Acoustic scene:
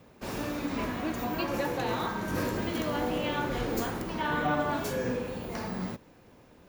cafe